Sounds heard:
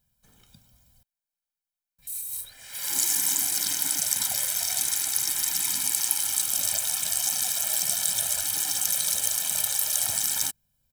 sink (filling or washing), water tap and faucet, liquid, domestic sounds and home sounds